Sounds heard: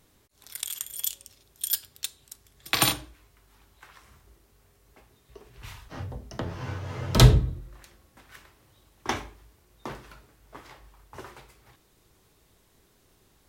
door open close, footsteps, keychain